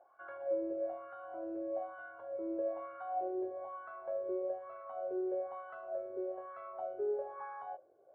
s layered piano alt
Repetitive piano melody played on my Casio synth. The same melody played with two different piano settings (ordinary piano and slow-attack piano octave higher). Second take.